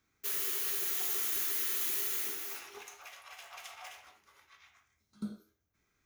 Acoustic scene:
restroom